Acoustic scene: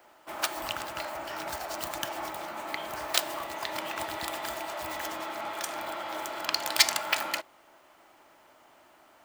restroom